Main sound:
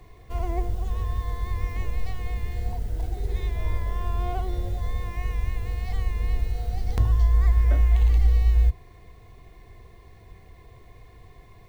mosquito